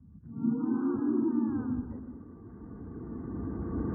Crowd Wow Sound Effect 1
small crowd saying wow with delight
Recorded with Zingyou BM-800